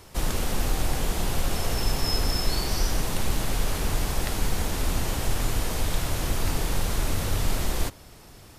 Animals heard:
Black-throated Green Warbler